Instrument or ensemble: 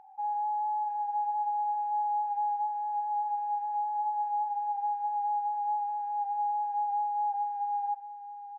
ocarina